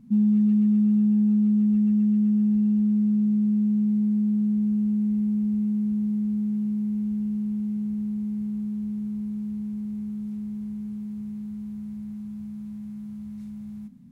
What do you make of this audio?
CASA DA MÚSICA's VIRTUAL GAMELAN
The Casa da Música's Javanese Gamelan aggregates more than 250 sounds recorded from its various parts: Bonang, Gambang, Gender, Kenong, Saron, Kethuk, Kempyang, Gongs and Drums.
This virtual Gamelan is composed by three multi-instrument sections:
a) Instruments in Pelog scale
b) Instruments in Slendro scale
c) Gongs and Drums
Instruments in the Gamelan
The Casa da Música's Javanese Gamelan is composed by different instrument families:
1. Keys
GENDER (thin bronze bars) Penerus (small)
Barung (medium) Slenthem (big)
GAMBANG (wooden bars)
SARON (thick bronze bars) Peking (small)
Barung (medium) Demung (big)
2. Gongs
Laid Gongs BONANG
Penerus (small)
Barung (medium) KENONG
KETHUK KEMPYANG
Hanged Gongs AGENG
SUWUKAN KEMPUL
3. Drums
KENDHANG KETIPUNG (small)
KENDHANG CIBLON (medium)
KENDHANG GENDHING (big)
Tuning
The Casa da Música's Javanese Gamelan has two sets, one for each scale: Pelog and Slendro.